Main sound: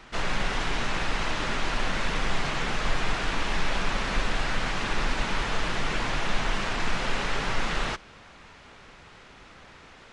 stream or river